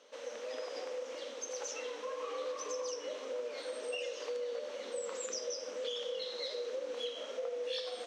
ambiente.parquemarialuisa.01
park ambient with human voices, pigeons and other birds /ambiente de un parque, con voces y sonido de palonas y otros pajaros
birds, field-recording, nature, south-spain, city